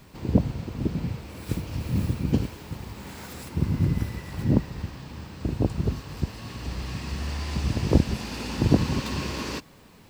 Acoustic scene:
street